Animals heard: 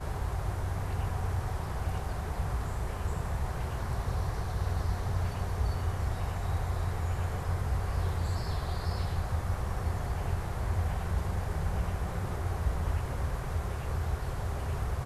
Common Yellowthroat